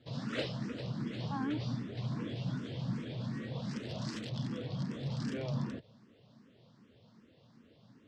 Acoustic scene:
crowded indoor